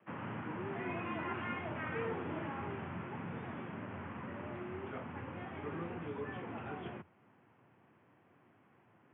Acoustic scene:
park